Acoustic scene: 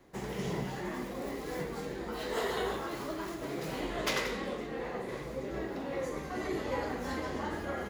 cafe